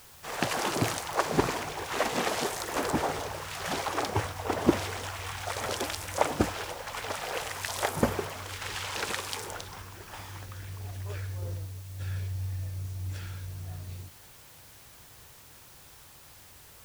Cannonball off dock, splashing, swimming
Cannonball-style jump off of a wooden dock into water, followed by swimming